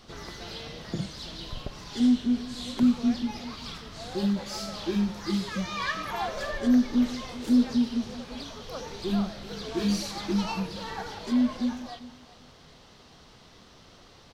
Calao Terrestre 03
Song of two males of Southern Ground Hornbill (Calao terrrestre, scientific name: Bucorvus leadbeateri), and ambient sounds of the zoo.
Spain, Barcelona, Calao, animals, birds